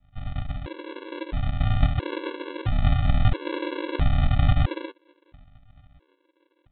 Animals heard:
Gray Catbird